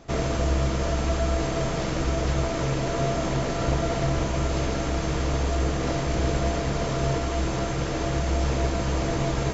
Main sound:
fan